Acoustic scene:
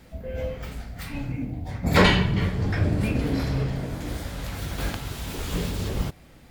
elevator